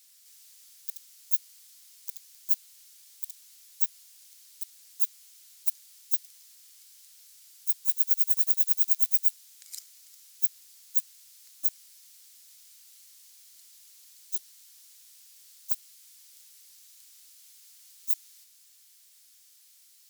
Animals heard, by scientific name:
Phaneroptera falcata